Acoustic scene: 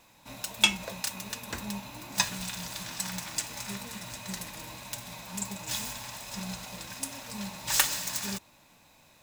kitchen